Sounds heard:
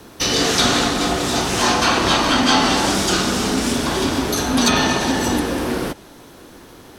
bird, wild animals, animal